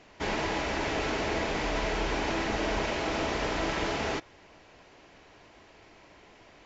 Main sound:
fan